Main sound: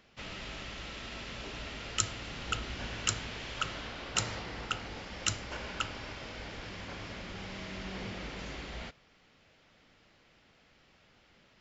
valve